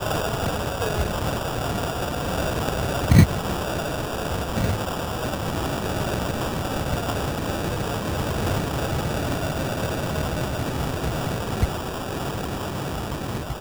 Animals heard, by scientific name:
Henicopsaltria eydouxii